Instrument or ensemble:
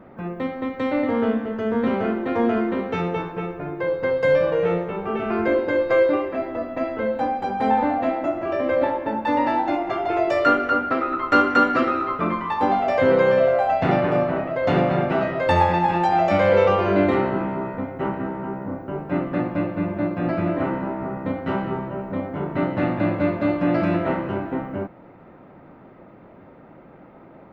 solo piano